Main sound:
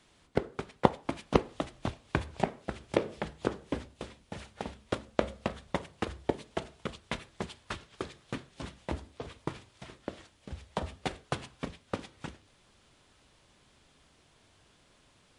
footsteps